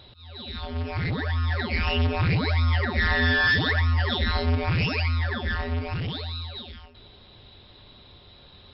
CharlotteRousseau 2013 2014 Didgeridoo
I generated a track :320 Hz. I used an effect "wahwah" and I modified the phase.
I changed the speed (-74). I normalized and I used a melted in opening and closing. it's made me think of the sound of the Didgeridoo.
instrument, Didgeridoo